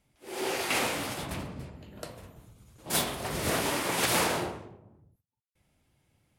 med-metal-scrape-01
Metal rumbles, hits, and scraping sounds. Original sound was a shed door - all pieces of this pack were extracted from sound 264889 by EpicWizard.
metal, shield, blacksmith, rumble, industrial, shiny, impact, percussion, bell, iron, factory, clang, ting, pipe, lock, industry, metallic